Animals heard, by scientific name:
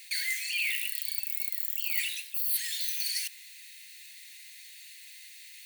Isophya speciosa